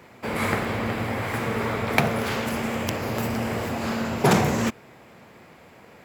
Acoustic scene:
subway station